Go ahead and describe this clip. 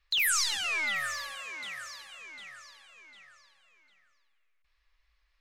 A resonant lazer sound with an echo
laser, electronic, weapon, sci-fi, sweep, zap, alien, energy, space-war, digital, resonant, lazer